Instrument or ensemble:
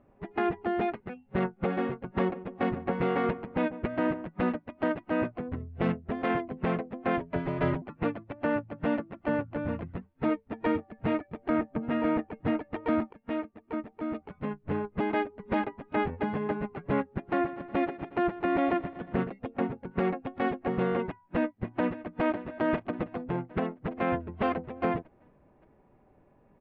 acoustic guitar